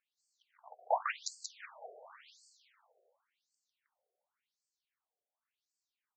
match lit
A match being struck twice and lit on the second - recorded with a Sony ECM-99 Stereo microphone to SonyMD. No effects were added, other than to increase the volume to hear the flame.
field-recording, soundeffect, effect, environmental-sounds-research